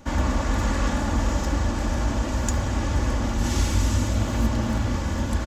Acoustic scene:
street